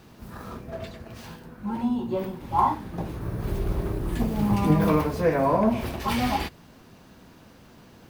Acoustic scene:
elevator